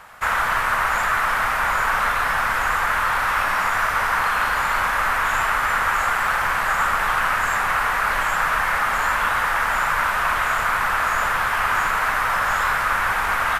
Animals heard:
Black-throated Green Warbler, Golden-crowned Kinglet, Red-eyed Vireo